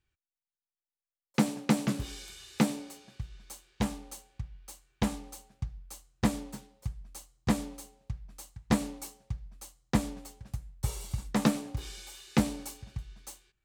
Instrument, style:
drum kit, soul